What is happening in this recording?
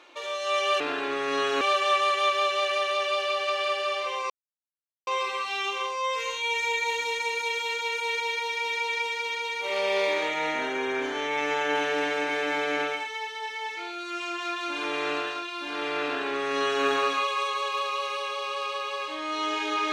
Sad Loop #3
A Sad loop made in FL Studio.
2023.